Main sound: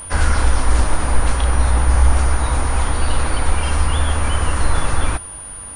bird chirp